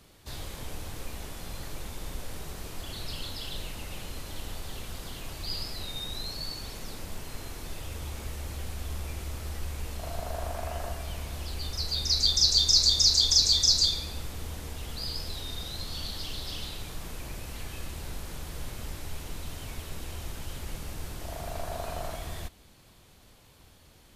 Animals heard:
Black-capped Chickadee, Chestnut-sided Warbler, Eastern Wood pewee, Hairy Woodpecker, Mourning Warbler, Ovenbird